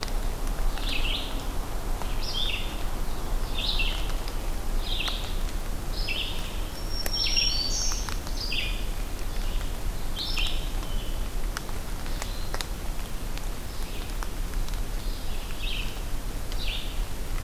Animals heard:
Black-throated Green Warbler, Red-eyed Vireo